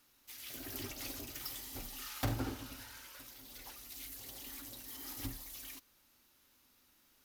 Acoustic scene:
kitchen